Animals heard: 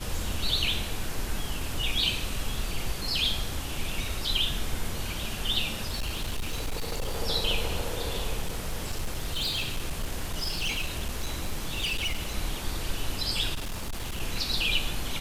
American Robin, Black-capped Chickadee, Pileated Woodpecker, Red-eyed Vireo